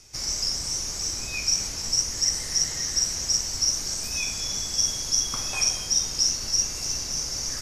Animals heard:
Amazonian Barred-Woodcreeper, Amazonian Grosbeak, Buff-breasted Wren, Hauxwell's Thrush